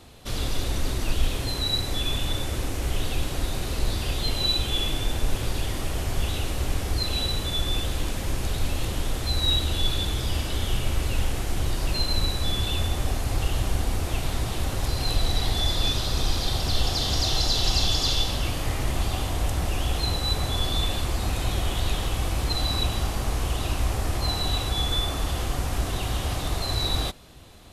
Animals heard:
Black-capped Chickadee, Ovenbird, Red-eyed Vireo, Veery